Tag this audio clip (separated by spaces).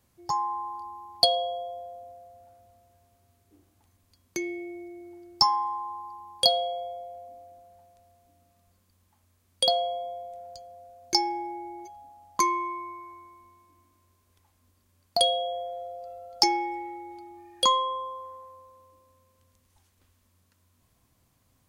thumb-piano plucked tone kalimba african musical-instruments